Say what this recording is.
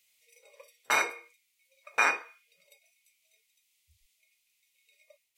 Spinning a Bottle
Spinning bottle: Rattling glass, spinning on a tile floor.